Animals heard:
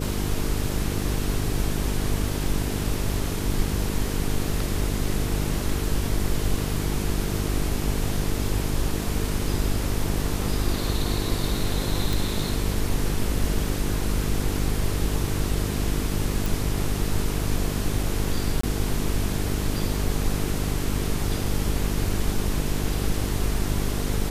Hairy Woodpecker